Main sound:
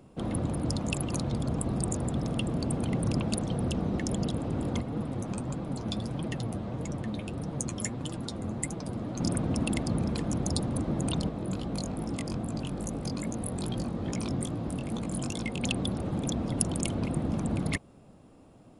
waves